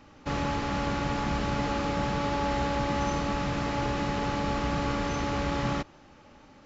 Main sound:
fan